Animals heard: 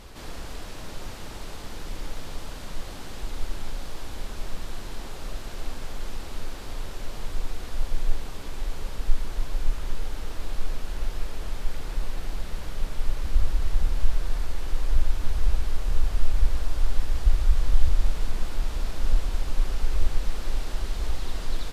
Ovenbird